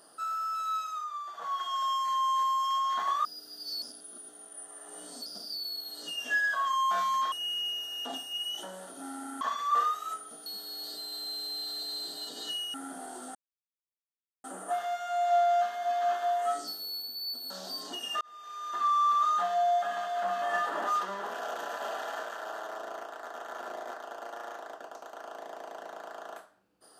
Electric guitar feedback. The signal is being routed from one amp into a small miniamp.